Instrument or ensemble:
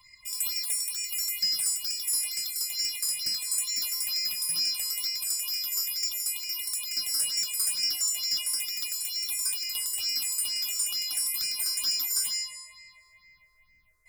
triangles